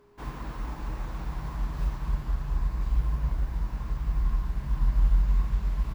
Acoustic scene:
elevator